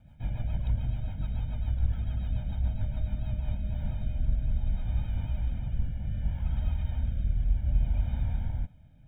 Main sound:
mosquito